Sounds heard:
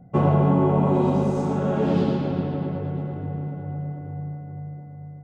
singing, musical instrument, human voice, music